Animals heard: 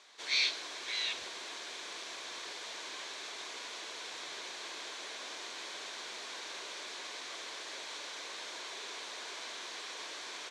Steller's Jay